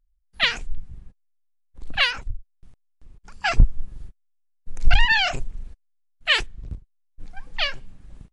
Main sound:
cat meow